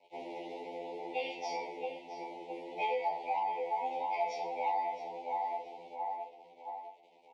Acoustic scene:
elevator